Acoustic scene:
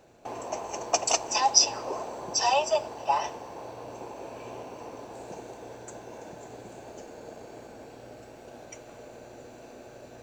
car